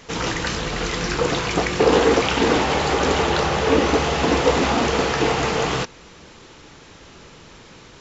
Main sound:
pump